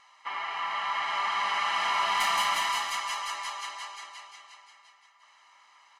Paris Sweep
Sweeping sound effect rich with high frequencies and stereo imaging. Works within any scale.
electronic, fx, sweeping, wet